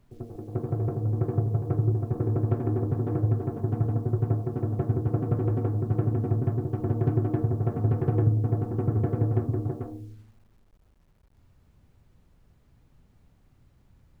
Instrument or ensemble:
tom